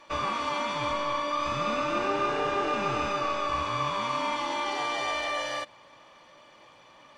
Sci Fi Growl Scream D
A strong, aggressive electronic growl/scream.
Played on a D note.
Created with Reaktor 6.
apocalyptic, effect, futuristic, growl, machine, mechanical, robot, science, scream, sfx, sounddesign, torment